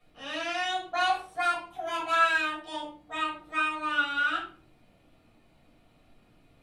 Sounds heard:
speech, human voice